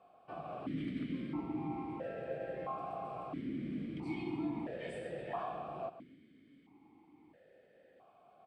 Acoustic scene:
subway